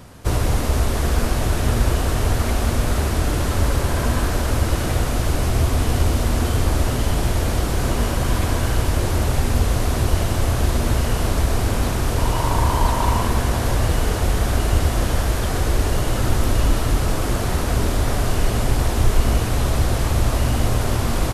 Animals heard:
unidentified bird